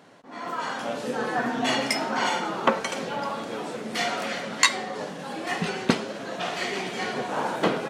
ambient pub
ambient of pub
ambient, beer, pub